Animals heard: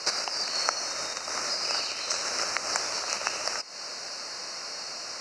Black-capped Chickadee, Red-eyed Vireo